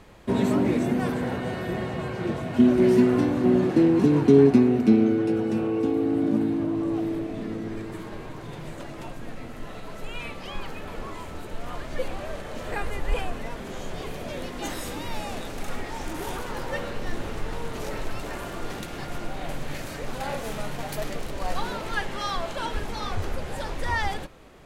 Cracow Old Town - soundscape of the lively atmposphere in Cracow's Old Town in Poland. You can hear many different sounds. I am sure the more times you will listen to it, the more you will hear :) [2017-07-24]
ambience, atmosphere, city, horses, music, old, people, town, violin